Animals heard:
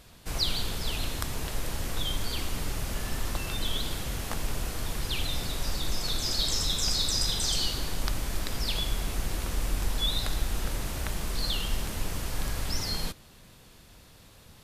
Blue-headed Vireo, Hermit Thrush, Ovenbird